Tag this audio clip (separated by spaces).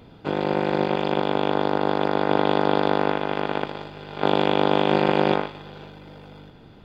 valve-radio telefunken